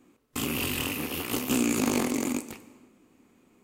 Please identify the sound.
Vocalised farting noise #3. Recorded and processed on Audacity 1.3.12